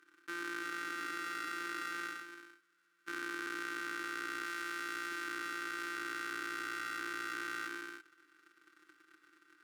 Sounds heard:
vehicle